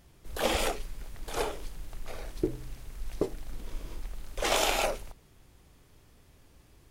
Milking the goat by hand in village